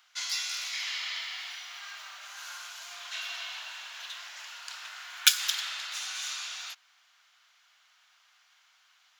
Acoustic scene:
crowded indoor